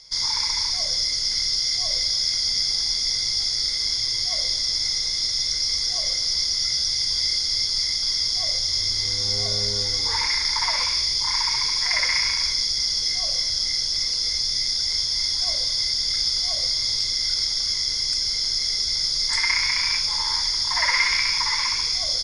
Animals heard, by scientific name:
Boana albopunctata, Physalaemus cuvieri